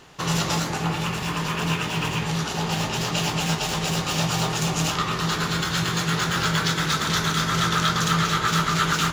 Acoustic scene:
restroom